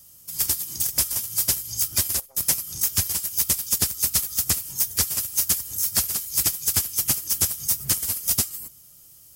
En las parrandas usan como parte de la percusión menor, el chapero un instrumento fabricado de con chapas de metal fijados con clavos en un trozo de madera. Se toca golpeando el chapero con las manos como se hace con la pandereta. Este sonido fue grabado como parte de una entrevista realizada a Rafael Rondón, director del grupo "El Valle". Se realizó una grabación simple con un celular Sony y luego se editó con Audacity, se ecualizó y normalizó.
"In the parrandas they use as part of the minor percussion, the chapero, an instrument made of metal sheets fixed with nails in a piece of wood. It is played by hitting the hatboy with the hands as with the tambourine. This sound was recorded as part of an interview with Rafael Rondón, director of the group "El Valle".